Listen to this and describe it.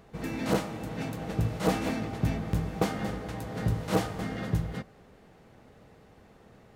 Real-Reggea Dub Loop 2
ragga, reggae